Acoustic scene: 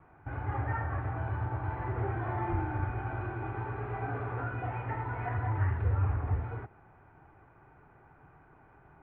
cafe